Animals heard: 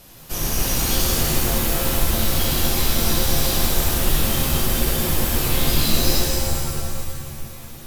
Black-throated Blue Warbler, Chestnut-sided Warbler, Hermit Thrush, Ovenbird, Red-eyed Vireo